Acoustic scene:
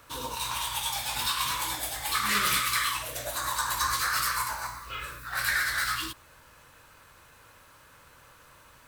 restroom